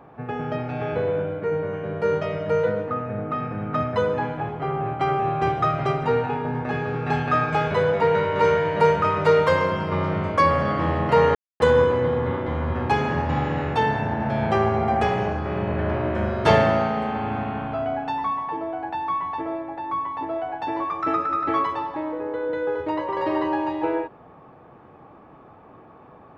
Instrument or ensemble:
solo piano